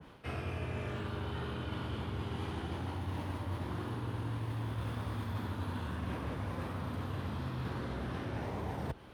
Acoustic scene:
street